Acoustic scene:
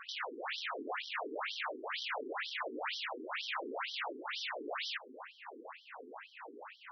park